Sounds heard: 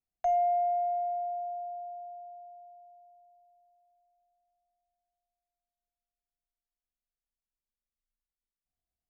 mallet percussion, percussion, musical instrument, music